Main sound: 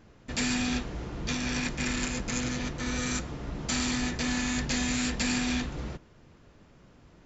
slide rail